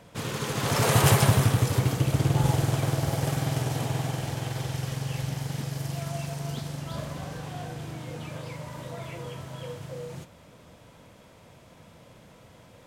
Rural outdoor ambience, afternoon light wind vehicles pass bys and distant loudspeaker
An afternoon recording in a small rural place in Kolkata, India. Some loudspeaker song was heard from a distance.
Recorded with Zoom H5
field-recording, birds, ambience